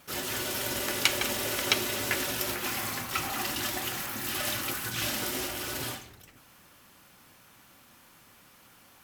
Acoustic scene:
kitchen